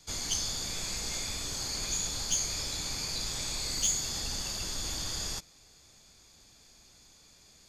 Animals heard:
Hauxwell's Thrush, unidentified bird